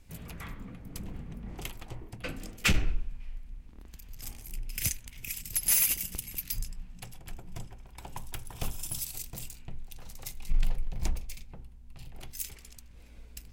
Keys Door
door, keys